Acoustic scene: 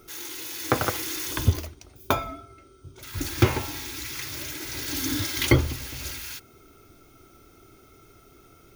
kitchen